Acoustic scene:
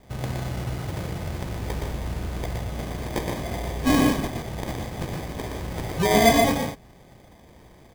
residential area